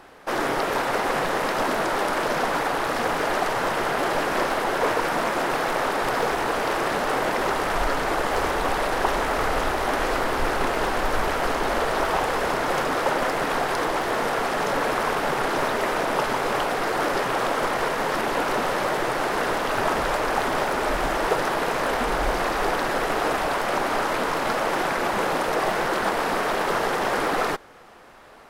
Khasaut river
Mountains river Khasaut, Karachay-Cherkessia, Russia
creek, mountains, water, stream, flow, river, rustling, rustle